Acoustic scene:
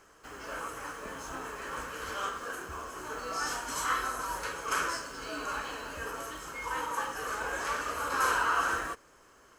cafe